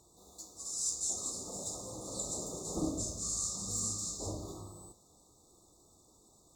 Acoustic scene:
elevator